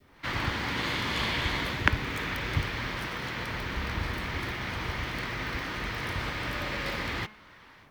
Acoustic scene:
residential area